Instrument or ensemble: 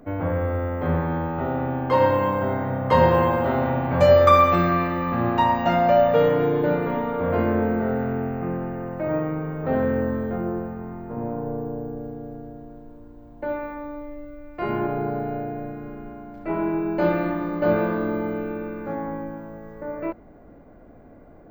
solo piano